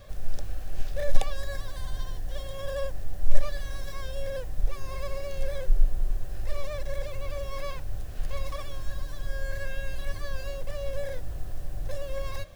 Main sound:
mosquito